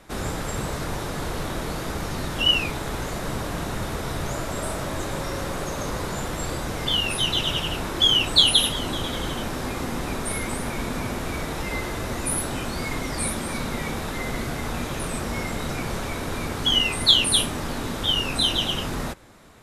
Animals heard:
Golden-faced Tyrannulet, Yellow-backed Oriole